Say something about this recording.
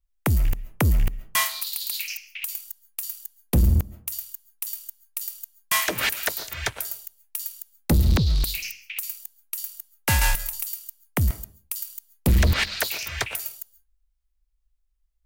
A loop of glitchy percussion, suitable for rage or leftfield trap.
drums, glitch, 110-bpm, noise, trap